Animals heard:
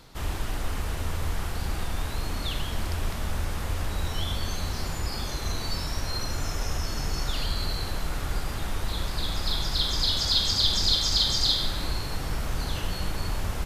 Black-throated Green Warbler, Blackburnian Warbler, Blue-headed Vireo, Eastern Wood pewee, Ovenbird, Winter Wren